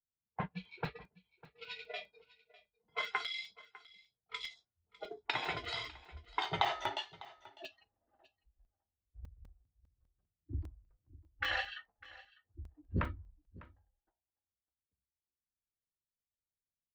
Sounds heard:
cutlery dishes, wardrobe drawer open close